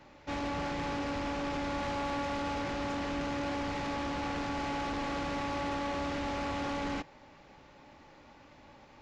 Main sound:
fan